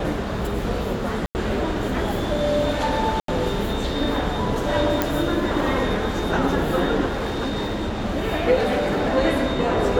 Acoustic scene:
crowded indoor